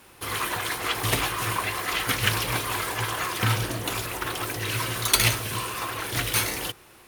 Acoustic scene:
kitchen